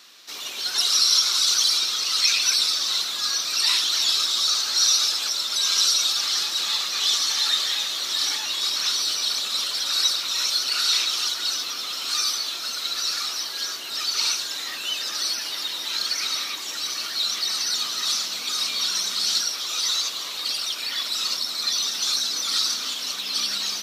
Birds - Australian outback
Recording on iPhone while camping in Australian outback. Pretty wild and loud but may be useful for one of your projects.
australia, birds, birdsong, country, field-recording, nature, spring